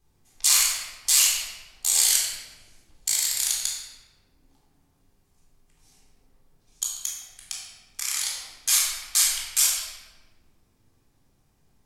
Socket spanner being used
metal, ratchet, socket, spanner, wrench